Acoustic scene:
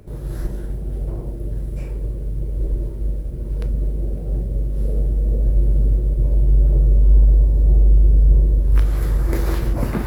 elevator